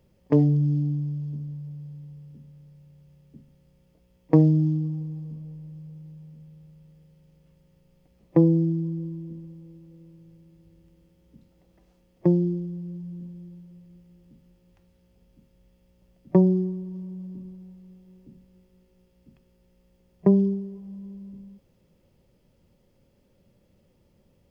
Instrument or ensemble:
electric guitar